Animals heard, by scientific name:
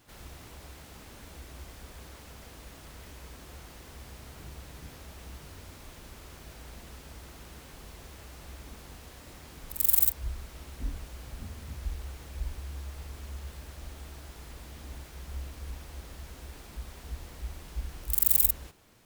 Euthystira brachyptera